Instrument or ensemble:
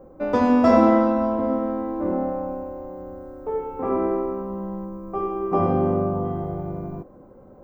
solo piano